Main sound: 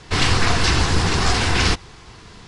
rain